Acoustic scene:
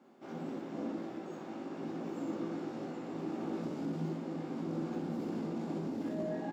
subway